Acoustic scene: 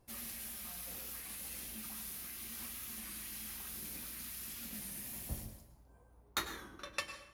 kitchen